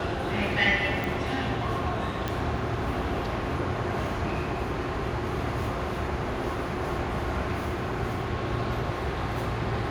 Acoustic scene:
subway station